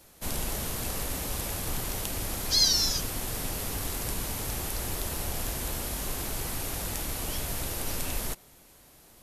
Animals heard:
Hawaii Amakihi, Red-billed Leiothrix